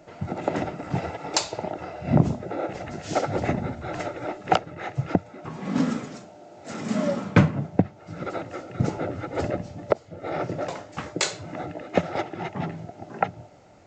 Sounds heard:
footsteps, light switch, wardrobe drawer open close